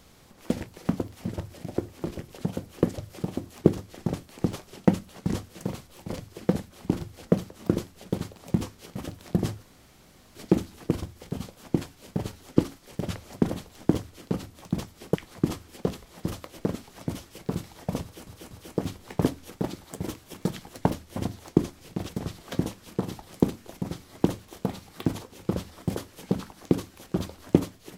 concrete 15c darkshoes run
Running on concrete: dark shoes. Recorded with a ZOOM H2 in a basement of a house, normalized with Audacity.
footsteps, step, footstep, steps